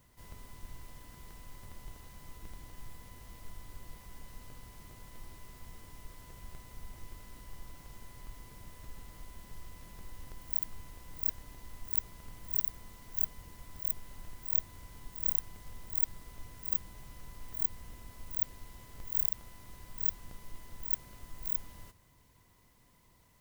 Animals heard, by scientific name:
Metrioptera saussuriana